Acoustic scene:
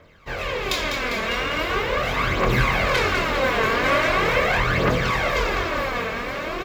subway station